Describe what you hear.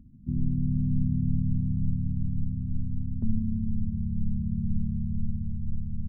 Creepy bell music #1
Amb, Ambiance, Ambience, Ambient, Atmosphere, bell, Creepy, Dark, Drone, Eerie, Environment, Fantasy, ghost, Horror, melodic, Piano, sad, Scary, Sound-Design, spirit, Spooky, Strange